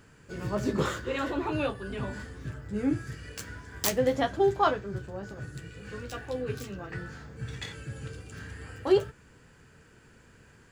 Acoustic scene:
cafe